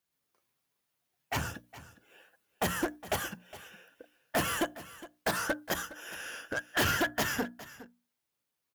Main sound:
cough